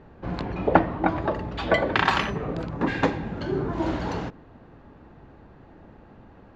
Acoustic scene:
restaurant